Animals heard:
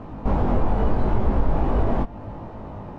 Blue-headed Vireo, Red-breasted Nuthatch